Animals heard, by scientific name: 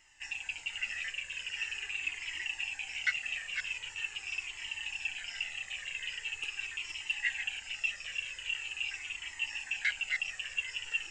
Boana bischoffi, Leptodactylus latrans